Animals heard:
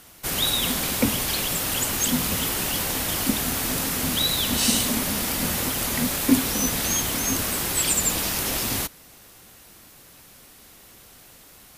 African Gray Flycatcher, Red-backed Scrub-Robin